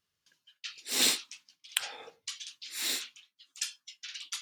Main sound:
sniff